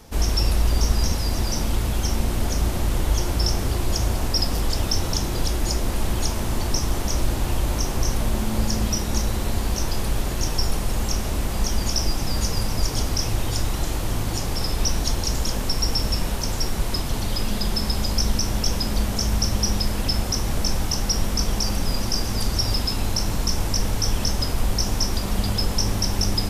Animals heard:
Eastern Chipmunk, Eastern Wood pewee, Yellow-rumped Warbler